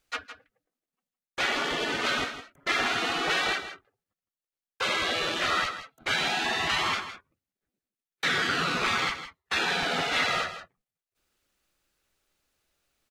EMshapes2distchopgtr
chords, distorted-guitar, emajor-shapes, guitar, guitar-chords